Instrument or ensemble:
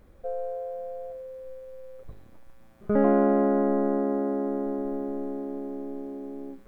electric guitar